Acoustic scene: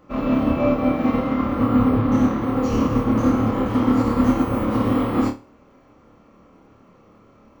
subway station